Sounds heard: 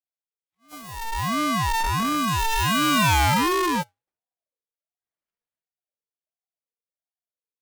wind instrument and woodwind instrument, musical instrument, music